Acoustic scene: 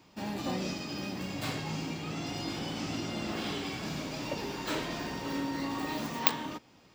restaurant